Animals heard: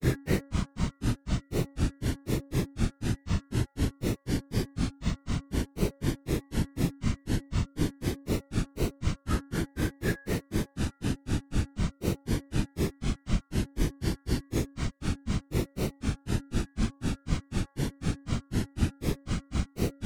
American Crow, Black-throated Blue Warbler, Ovenbird